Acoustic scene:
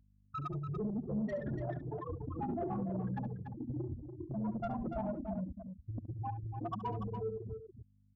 crowded indoor